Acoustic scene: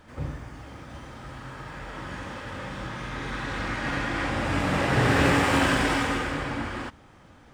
street